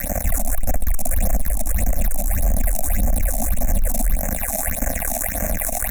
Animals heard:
American Crow, Dark-eyed Junco